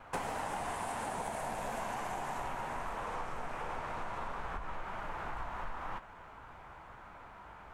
A truck with missing beginning in the sound an two cars at the road some kilometer from our house. Recorded with Zoom H4.